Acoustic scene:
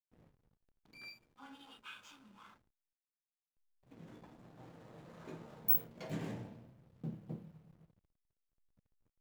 elevator